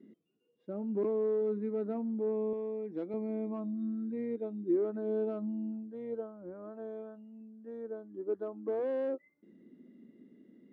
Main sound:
sigh